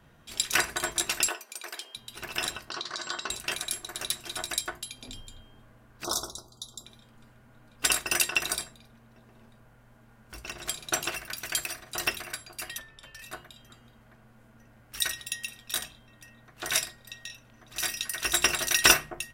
Medal sounds
Multiple medals clinking against each other, hanging from a wooden door
metal-against-door, OWI, awards, medals, clinking